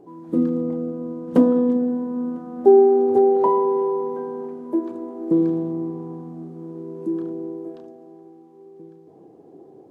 Night relax - piano mood atmo